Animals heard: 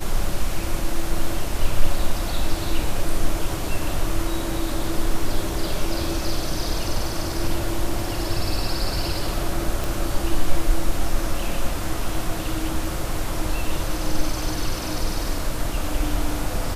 Chipping Sparrow, Ovenbird, Pine Warbler, Red-eyed Vireo